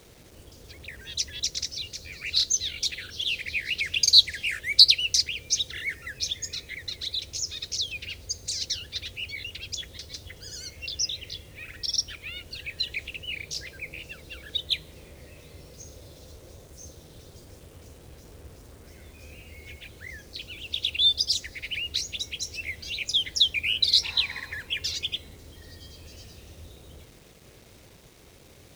garden warbler 2007 04 25
Garden warbler (sylvia borin) singing at the edge of a forest near Cologne, Germany.Vivanco EM35 over preamp into Marantz PMD 671.
ambient, bird, birdsong, field-recording, forest, garden-warbler, nature, spring